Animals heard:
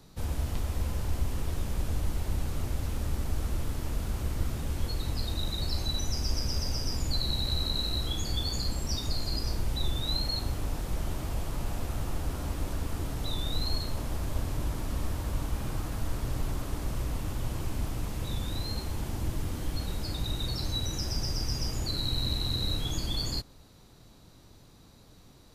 Eastern Wood pewee, Winter Wren